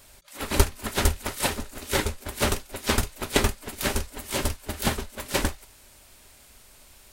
Bat Wings (Slow)
Used my umbrella to create this sound effect. Recorded with my Samson C03U microphone.
flapping, flying, bird